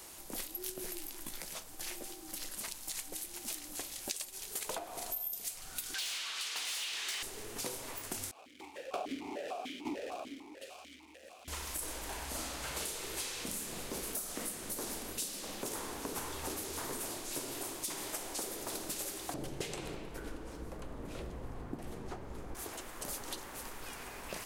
sunday wilda1 200311
20.03.2011: about.14.00. Gorna Wilda street in Wilda district in Poznan. sunday ambience: some cars, birds, almost no people. a kind of silence and laziness.